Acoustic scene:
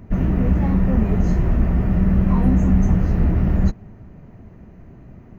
bus